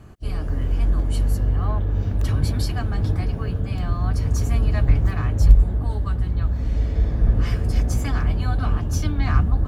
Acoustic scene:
car